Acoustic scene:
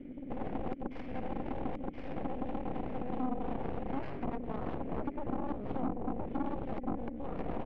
cafe